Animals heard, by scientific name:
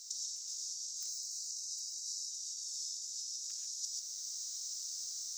Megatibicen dealbatus